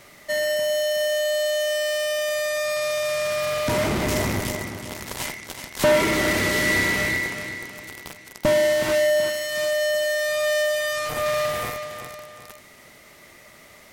The file name itself is labeled with the preset I used.
Original Clip > Trash 2.